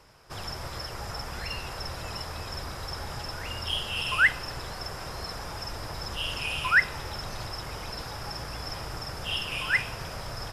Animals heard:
Slate-colored Boubou